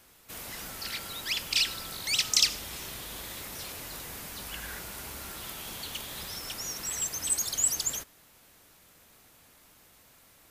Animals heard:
Mariqua Sunbird, White-browed Sparrow-Weaver